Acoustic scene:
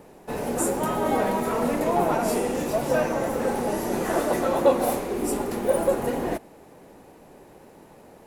subway station